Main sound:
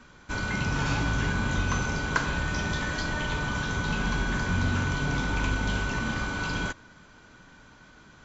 pump